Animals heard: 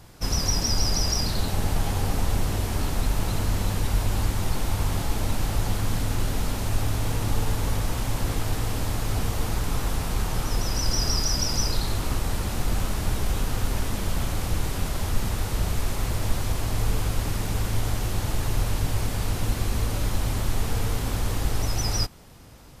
Red Crossbill, Yellow-rumped Warbler